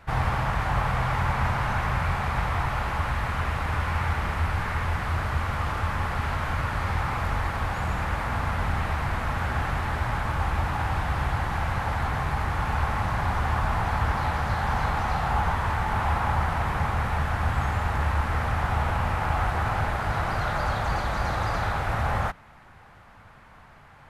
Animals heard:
Ovenbird